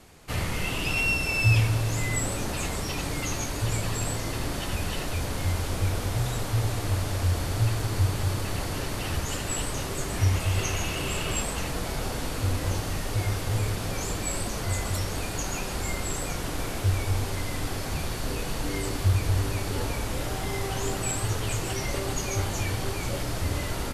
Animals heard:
Yellow-headed Caracara